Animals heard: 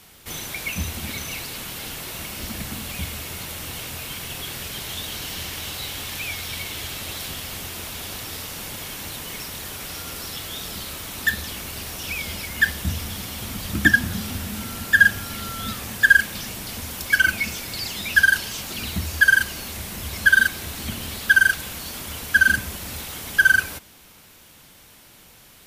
Red-fronted Tinkerbird